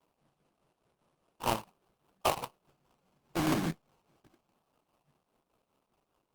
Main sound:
throat clearing